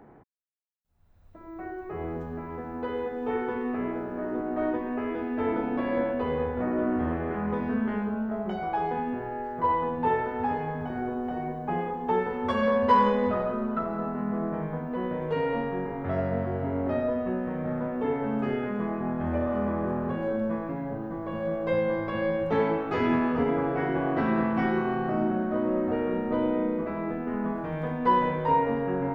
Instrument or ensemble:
solo piano